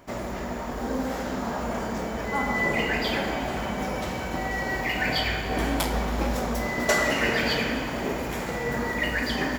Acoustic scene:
subway station